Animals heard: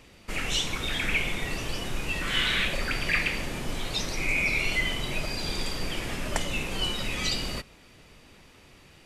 Apapane, Iiwi, Omao